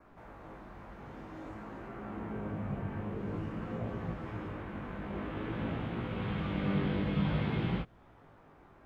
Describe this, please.
Audio of a large Boeing aircraft flying from right to left at London Gatwick airport. Recorded from the roof of a car park.
An example of how you might credit is by putting this in the description/credits:
The sound was recorded using a "Zoom H6 (XY) recorder" on 29th April 2018.